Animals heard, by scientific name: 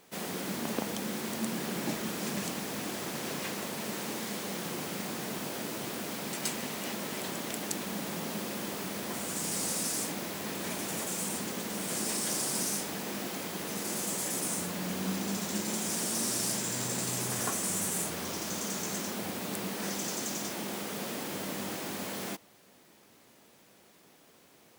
Chorthippus mollis